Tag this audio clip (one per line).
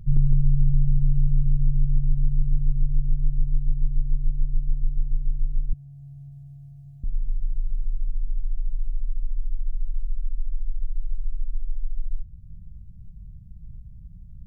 soft
pd
bell
smooth